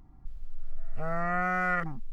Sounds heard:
livestock and farm animals and working animals, animal